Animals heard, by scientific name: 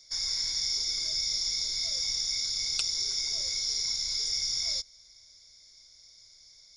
Boana albopunctata, Physalaemus cuvieri